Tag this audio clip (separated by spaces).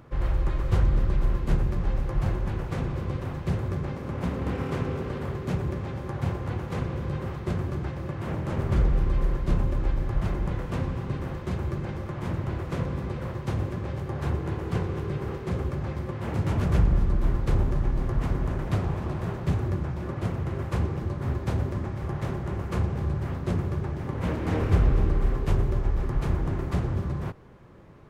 background Drone epic film music orchestra